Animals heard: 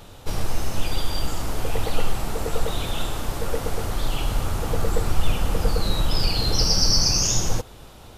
Black-throated Blue Warbler, Black-throated Green Warbler, Pileated Woodpecker, Red-eyed Vireo